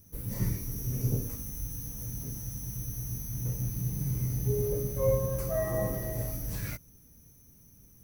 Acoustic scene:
elevator